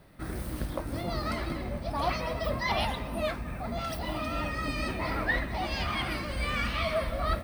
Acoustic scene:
park